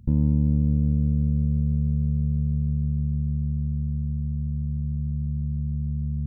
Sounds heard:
bass guitar, guitar, plucked string instrument, musical instrument, music